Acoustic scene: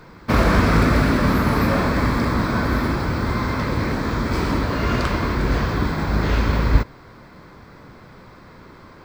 residential area